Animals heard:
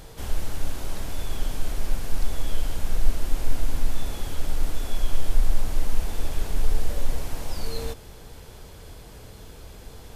Black-throated Blue Warbler, Blue Jay